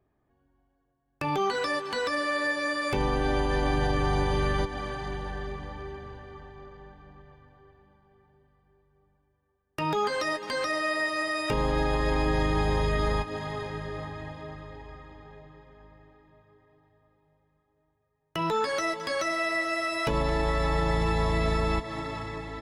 Hockey fanfare 2e
A crowd energizer that is played in down times during hockey, baseball and other sports. Recorded over the semitones in 1 octave. This one is played by a third drawbar organ.
baseball, engage, hockey, socker, sports, teaser